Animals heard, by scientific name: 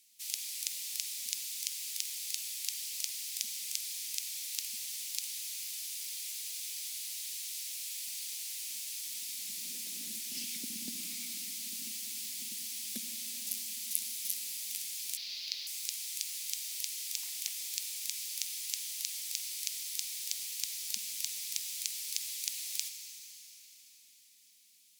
Poecilimon elegans